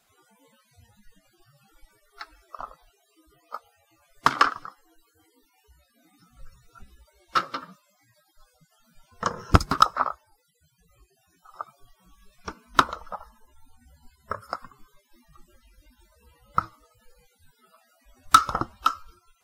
item fall drop
tossing and dropping a toilet paper dowel
drop, fall